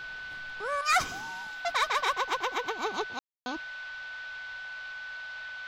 Witch laugh
Witch's laugh recorded on IPhone on January 2020. Just my voice being witchy.
creepy, evil, laugh, Witch